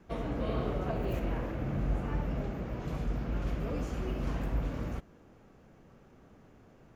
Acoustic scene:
subway station